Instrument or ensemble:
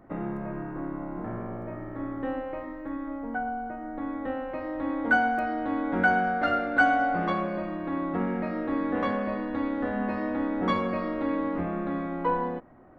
solo piano